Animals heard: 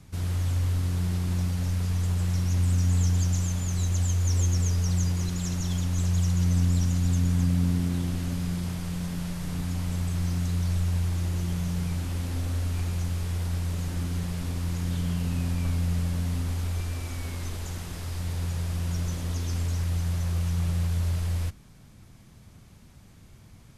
Gray Hawk, Rufous-capped Warbler